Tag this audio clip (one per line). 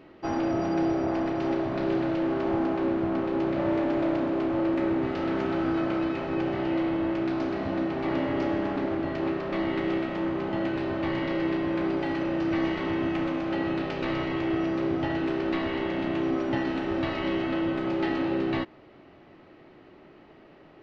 ambience
deep
drone
space
soundscape
impact
atmosphere
alien
sounds
future
ambient